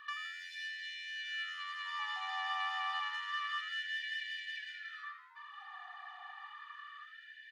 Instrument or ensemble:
saxello